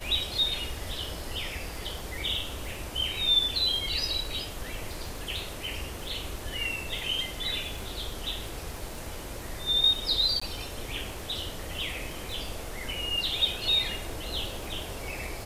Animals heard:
Black-headed Grosbeak, Hermit Thrush, Orange-crowned Warbler